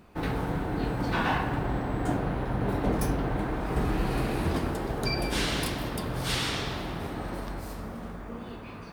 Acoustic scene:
elevator